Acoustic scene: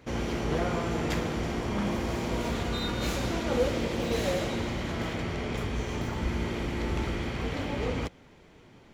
subway station